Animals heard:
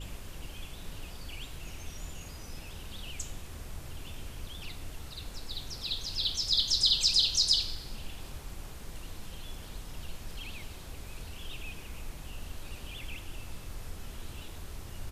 Brown Creeper, Ovenbird, Red-eyed Vireo